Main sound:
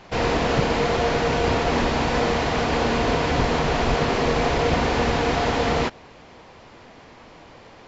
fan